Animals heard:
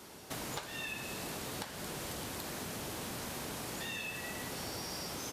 Black-throated Green Warbler, Blue Jay